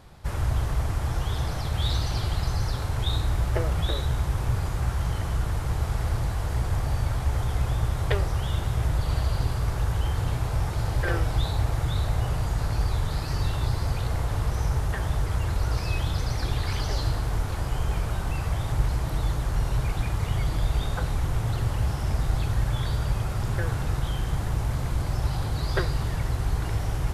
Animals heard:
Common Yellowthroat, Eastern Towhee, Gray Catbird